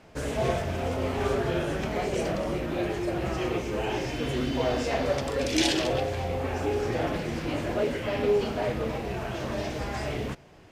Ambient, restaurant: people talking, drums and piano playing, silverware noises. Recorded with a Galaxy S4. The sound was processed to remove peaking and crashing noises.
background, field-recording, ambience, ambient